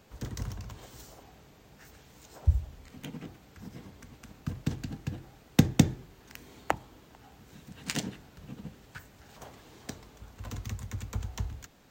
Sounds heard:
keyboard typing